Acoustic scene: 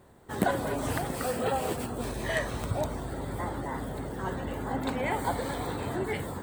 residential area